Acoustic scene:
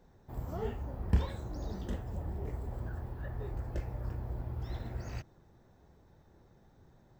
park